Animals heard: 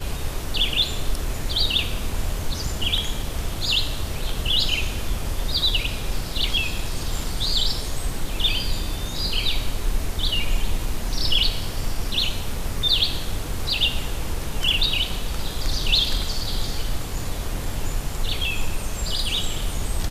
Black-capped Chickadee, Black-throated Blue Warbler, Blackburnian Warbler, Eastern Wood pewee, Ovenbird, Red-eyed Vireo